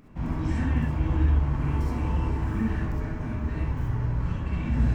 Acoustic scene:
bus